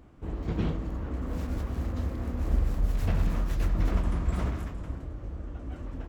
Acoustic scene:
bus